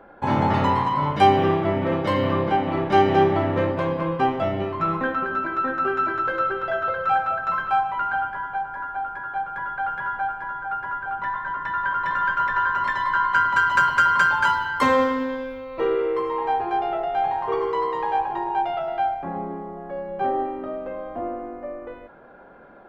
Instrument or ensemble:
solo piano